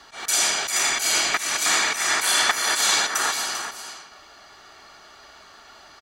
Metallic Pipe Hits on Concrete in Basement
Hitting a metallic pipe on a concrete floor in a big room. Recorded in stereo with Zoom H4 and Rode NT4.